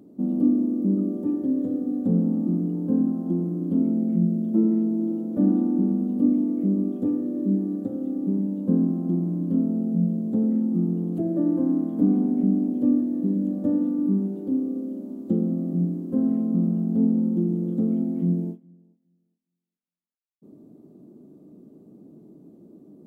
piano background 2
Just some quick piano background for the videos, I originally used it to put on a video of some DIY stuff
Not so very proud of it, but I think that will do if using in a simple projects.
That's why I'm giving it away for free. :) hope that helps!